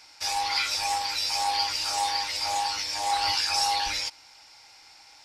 Tira borboto
sound of removing lint from clothing